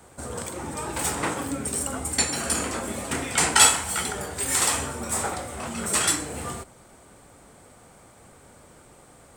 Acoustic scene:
restaurant